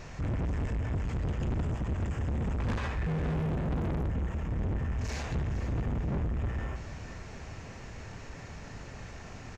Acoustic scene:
residential area